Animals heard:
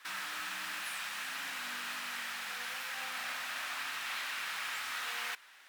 Red-winged Blackbird